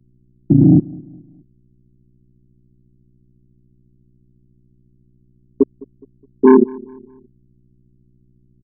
Sweet Unaccompanied Cello
Excerpt from my suite for unaccomplished cello, generated in Zebra, subsequently manipulated in BIAS Peak.
cello, synthesized, scratchy